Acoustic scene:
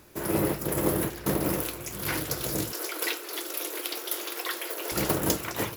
kitchen